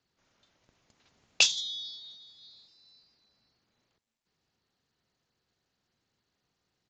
Swords Clash 4
*Ting Ting* :D use for whatever you'd like